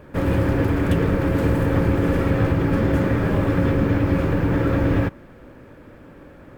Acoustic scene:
bus